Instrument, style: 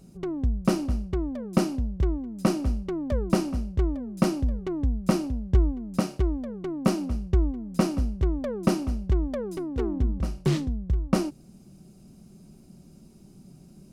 drum kit, rock